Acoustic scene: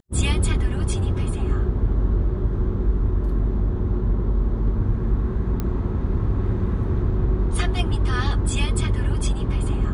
car